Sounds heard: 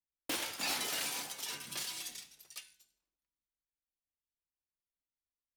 shatter, glass